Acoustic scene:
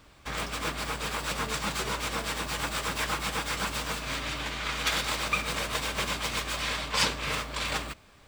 kitchen